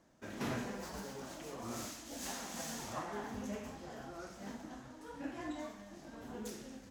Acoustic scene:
crowded indoor